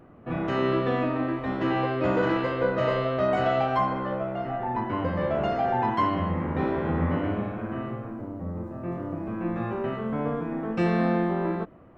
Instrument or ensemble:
solo piano